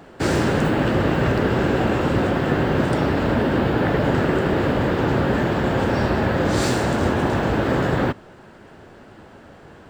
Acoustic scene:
street